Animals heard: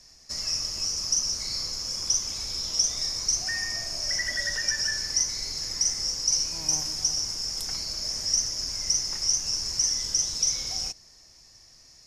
Black-capped Becard, Black-faced Antthrush, Black-tailed Trogon, Dusky-capped Greenlet, Hauxwell's Thrush, Plumbeous Pigeon, Thrush-like Wren, unidentified bird